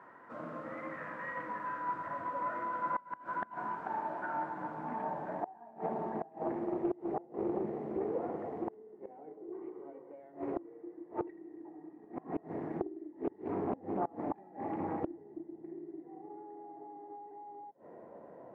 This is an alternate recording I took on 04/26/2014, on microcassette, of an art installation in Madison, WI titled "Asylum," created by Marina Kelly and Megan Katz. This was taken at the same time as the cassette recording I uploaded previously; if asked by Kelly or Katz I will respectfully take both down.
"Asylum" was a temporary art installation located in the Tenney Park passageway under East Johnson Street. From what I saw when I was there, it was just a speaker or two playing some ambient sounds. These sounds could have been generated based on environmental input, but due to lack of evidence I can't conclusively say that was indeed the case.
I was in a bad mood on this recording so apologies for the negativity/language.